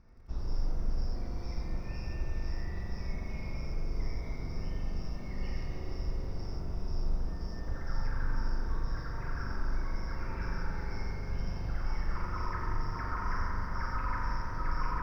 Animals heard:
Hauxwell's Thrush, Thrush-like Wren, unidentified bird